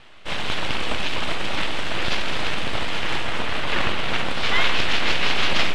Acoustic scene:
park